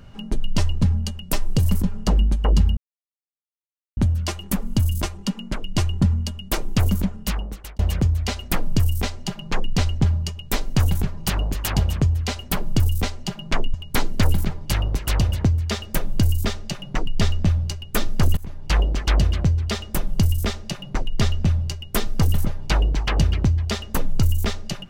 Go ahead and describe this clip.
Drum loop and hit Fx.
Edited in Ableton live,Silenth1 Synth.
dub-step, fx, bounce, techno, Drum, electro, hit, rave, house, loop, dance, minimal, effect, club, glitch-hop